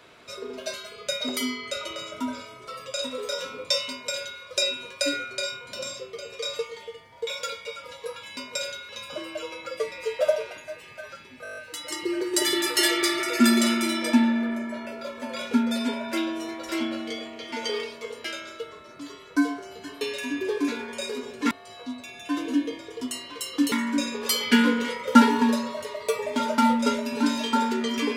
BreitenfeldCH120724 CA
Close-range atmo of the little swiss mountain village of Breitenfeld. The cows have come down from pasture and are standing at the gated bridge to the village, waiting to be let in to be milked.
Recorded with a Zoom H2 at 90° dispersion.
alpine, close-range